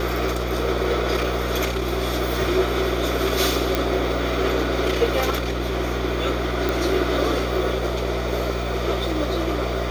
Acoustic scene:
bus